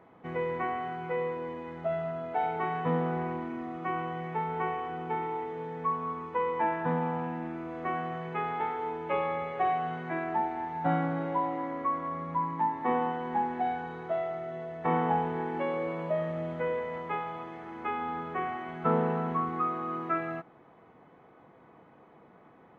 sunny theme
A short calm piano musical theme suitable for using as a soundtrack to a game or a movie scene.
calm, film, piano, relaxing, score, soundtrack, sunny, theme